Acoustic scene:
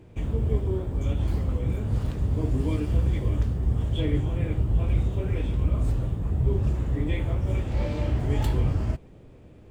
crowded indoor